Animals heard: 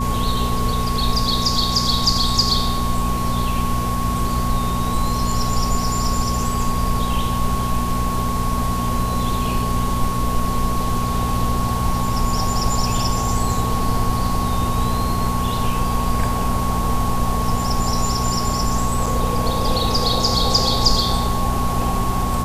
Blackburnian Warbler, Eastern Wood pewee, Ovenbird, Red-eyed Vireo